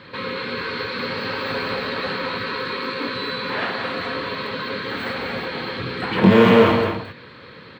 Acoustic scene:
kitchen